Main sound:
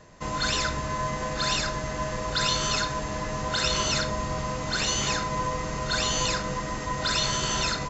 slide rail